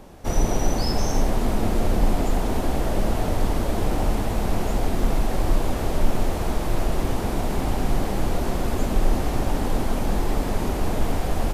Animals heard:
Black-throated Green Warbler